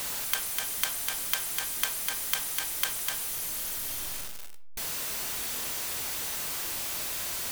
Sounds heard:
clock, mechanisms